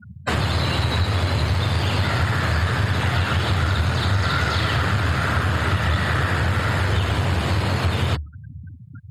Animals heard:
American Crow, Ovenbird, Red-eyed Vireo, Winter Wren